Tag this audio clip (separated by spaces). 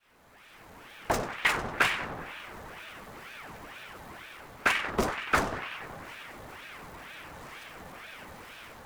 baning smack wall thump hit